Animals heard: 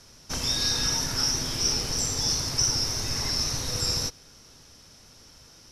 Piratic Flycatcher, Thrush-like Wren, unidentified bird